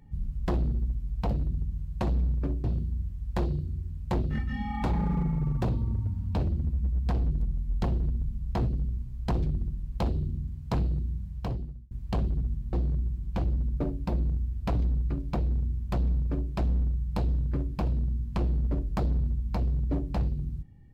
We tried to make the sound like a field recording with simple recorder from the early days of recorders and synths. So, it is meant to sound brutal. Perfection is boring to me.